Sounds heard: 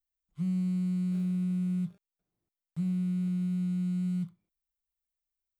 telephone, alarm